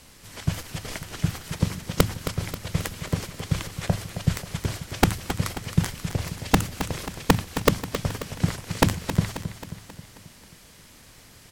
carpet 16c trekkingshoes run
Running on carpet: trekking shoes. Recorded with a ZOOM H2 in a basement of a house, normalized with Audacity.
footstep, footsteps, steps